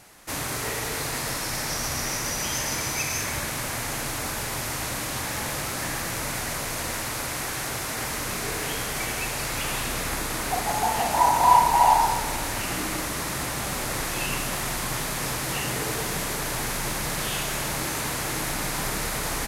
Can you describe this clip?
Recorded in the Jungle building at the Sedgwick County Zoo. This is at a different location in the building from the first recording. Birds include: Peruvian Thick-knee, Violet Turaco, Black Crake, White-bellied Go-away-bird, Collared Finchbill, Purple-throated Fruitcrow, Pheasant Pigeon, Scissor-billed Starling, Common Bulbul and Oriole Warbler. The waterfall is less noticeable in this recording. Recorded with an Edirol R-09HR.
waterfall, morning, birds, field-recording